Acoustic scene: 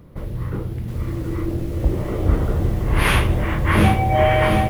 elevator